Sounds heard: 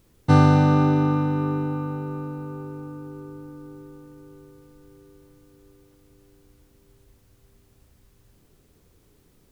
acoustic guitar, strum, guitar, plucked string instrument, musical instrument, music